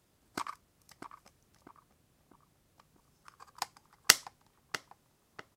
wuc frontglass open and close
Opening and closing the front glass of a wind-up clock. Manual system.
front-glass, wind-up-clock, clock, wind-up